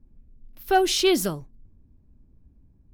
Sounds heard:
female speech and woman speaking, speech, human voice